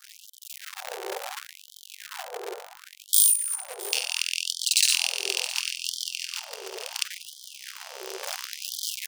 flips and snaps
A strange little sound effect cut together from processed recordings of hums, coin flips, and finger snaps in studio.
ambient, drone, bass, coin